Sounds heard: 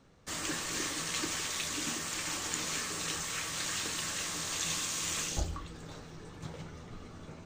running water